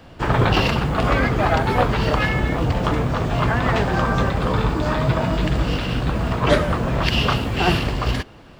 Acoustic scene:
crowded indoor